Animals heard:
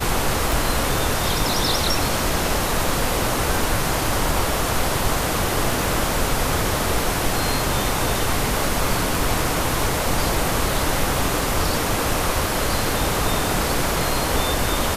Dusky Flycatcher, MacGillivray's Warbler, Mountain Chickadee, Mountain Quail